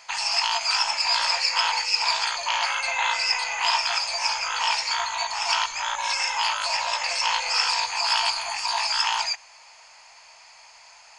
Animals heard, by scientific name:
Boana raniceps, Dendropsophus minutus, Elachistocleis matogrosso, Physalaemus albonotatus, Physalaemus nattereri, Scinax fuscovarius